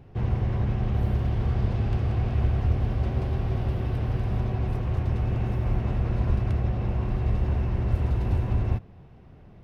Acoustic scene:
car